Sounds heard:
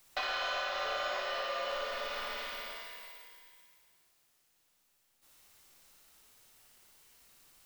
hi-hat, cymbal, percussion, musical instrument, music